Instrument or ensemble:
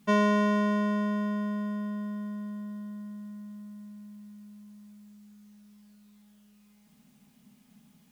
fm piano